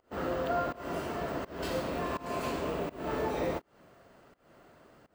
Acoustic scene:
restaurant